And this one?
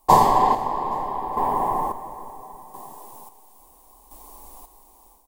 Synthetic tennis ball hit, backhand, performed by the player.